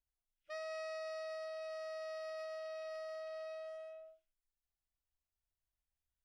Sax Tenor - D#5
Part of the Good-sounds dataset of monophonic instrumental sounds.
instrument::sax_tenor
note::D#
octave::5
midi note::63
good-sounds-id::5029
Dsharp5, good-sounds, multisample, neumann-U87, sax, single-note, tenor